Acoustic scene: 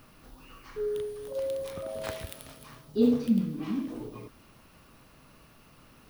elevator